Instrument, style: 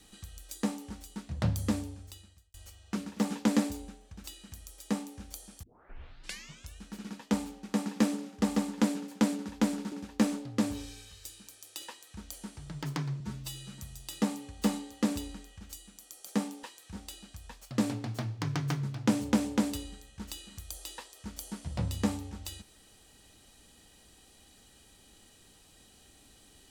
drum kit, latin